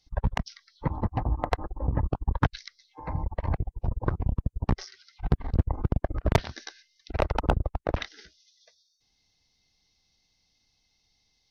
Here are a few more sounds created while I block my mic while I record during another day at school. I create these sounds by having my hand partly over the mic while I record. This one I recorded and for some weird reason it was a lot longer than usual, but I hope you enjoy it anyways. Here is a link to a little bit short one(I guess it is medium length):